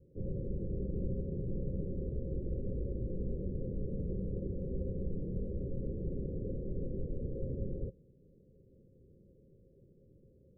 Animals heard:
Red-eyed Vireo